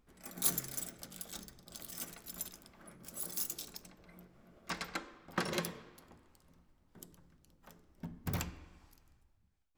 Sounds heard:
keys jangling, domestic sounds and home sounds